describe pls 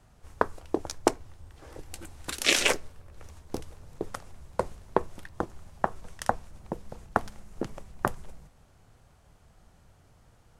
sfx lederschuhe auf asphalt 03
Walking on pavement with leather shoes